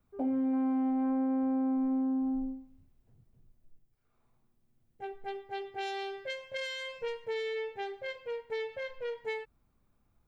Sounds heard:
brass instrument, musical instrument, music